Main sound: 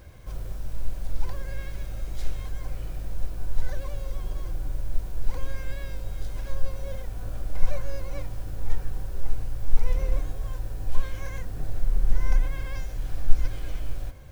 mosquito